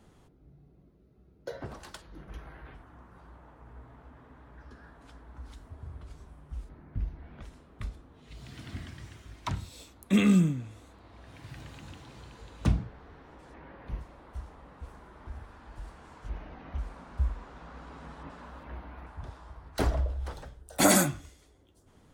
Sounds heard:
footsteps, wardrobe drawer open close, window open close